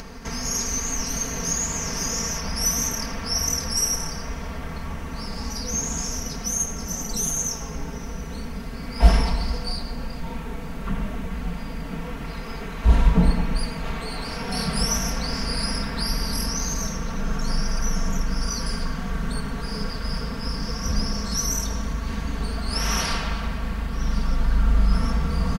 12.07.2011: about 21.30. Kossaka street in Poznan/Poland. narrow street. sounds of squealing swallows + general ambiance of the evening Kossaka street: some cars, muffled voices of people.
field-recording, birds, swallows, animals, poznan, poland-ambiance-squealing-street